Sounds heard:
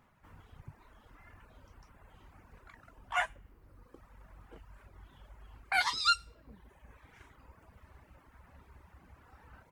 bird vocalization and bird call and bird song, bird, wild animals, animal